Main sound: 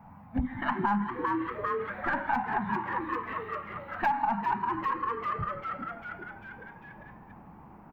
laughter